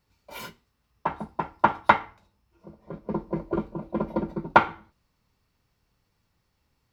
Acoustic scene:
kitchen